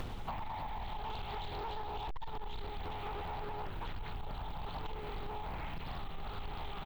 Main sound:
mosquito